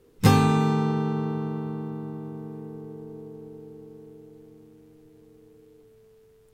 yamah Cm6
Yamaha acoustic guitar strummed with metal pick into B1.
acoustic, chord, guitar, c, amaha, 6th, minor